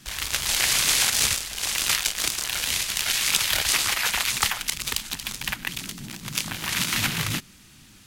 a sound design for fire, flaring up, burning flame, conflagration. some of the sound material was processed with a set of bandpass filters controlled by LFOs and then modulated with filtered white noise and some chaotic noise functions. other sound material from the recordings was processed with several waveshaping abstractions in PD and modulated with filtered feedback.
competition, field-recording, fire, noise, processed